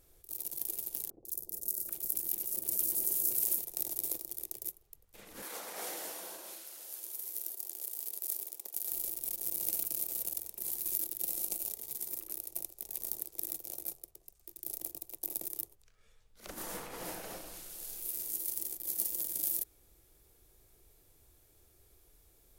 gravel falling into foley pit